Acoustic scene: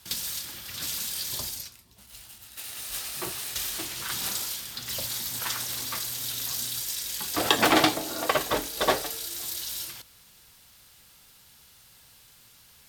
kitchen